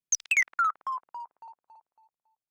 Short modulated oscillations, yet another variation. A computer processing unknown operations.Created with a simple Nord Modular patch.